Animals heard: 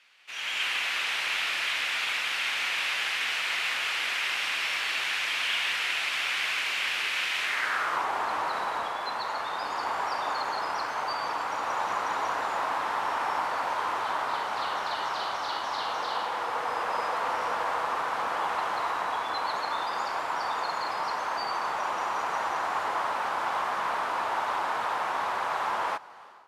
Black-throated Green Warbler, Ovenbird, Winter Wren